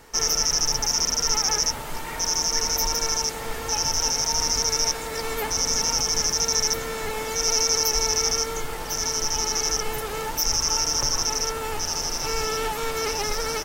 20060628.insects.earlymorning
insect sounds recorded early in the morning in Mediterranean scrub during summer. Includes Sandwasps, cicadas, flies and others. Sennheiser ME66 > Shure FP24 > iRiver H120 (rockbox) / sonidos de inectos por la mañana en el matorral, con chicharras, Bembix, moscas...
field-recording, cicadas, ambiance, insects, scrub, donana, nature, summer